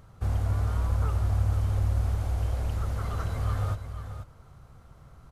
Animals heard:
Canada Goose